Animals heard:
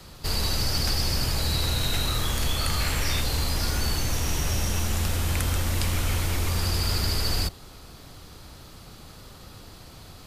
American Crow, American Robin, Dark-eyed Junco, Red-breasted Nuthatch, Winter Wren